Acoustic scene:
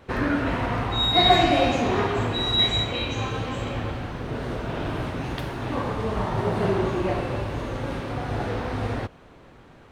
subway station